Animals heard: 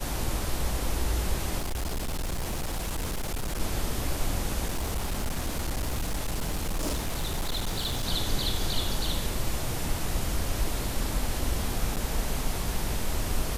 Ovenbird